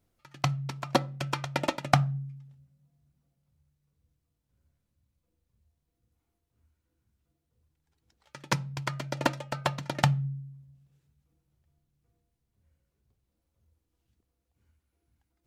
Darbuka Drum Percussion
Just a little recording of my plastic darbuka with a metal body